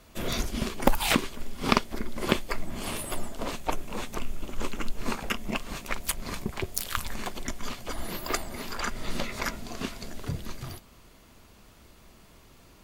Me, accidently, recording myself eating an apple while trying a new microphone.